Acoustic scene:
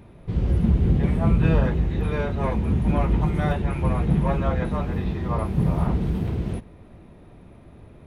subway